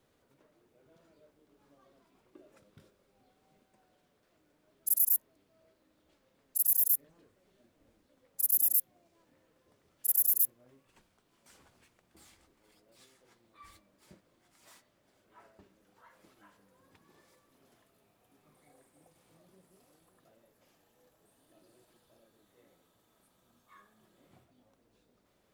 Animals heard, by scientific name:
Ephippiger diurnus